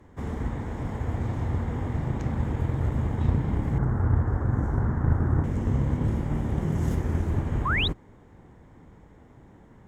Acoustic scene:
residential area